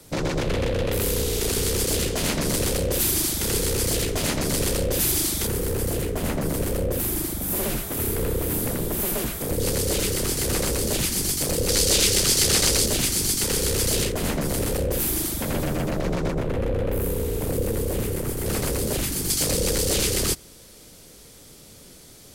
Right from the bowels of the cesspool behind your imaginary house in hell I bring you..... GoBliN DrUMz !!!